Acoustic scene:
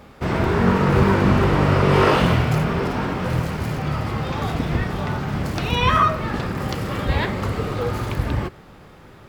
street